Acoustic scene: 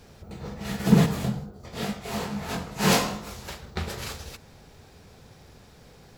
restroom